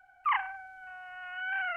Alien/ alien animal baby crying in moderately high pitch with trills.